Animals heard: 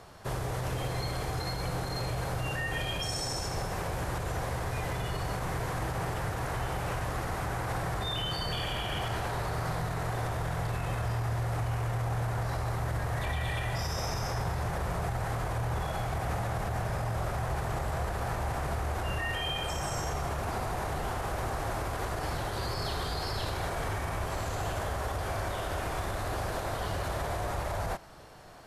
Blue Jay, Common Yellowthroat, Wood Thrush